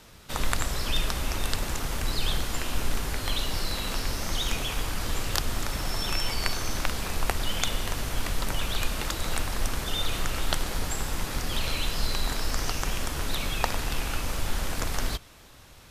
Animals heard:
Black-throated Blue Warbler, Black-throated Green Warbler, Red-eyed Vireo